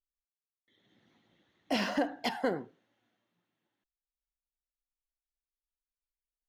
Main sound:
cough